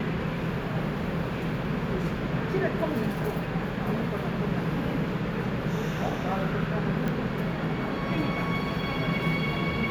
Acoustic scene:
subway station